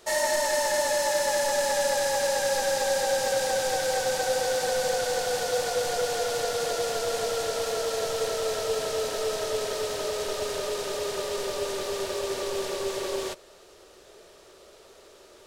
A very long, hoover-like sustained pad. Made these FX with a custom effect synthesizer made with synthedit.